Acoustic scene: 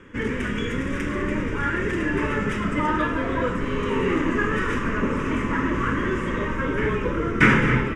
cafe